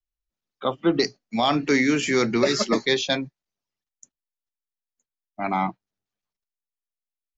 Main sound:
cough